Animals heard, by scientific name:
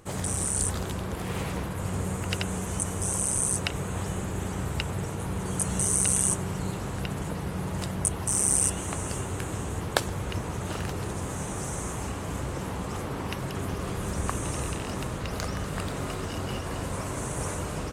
Yoyetta cumberlandi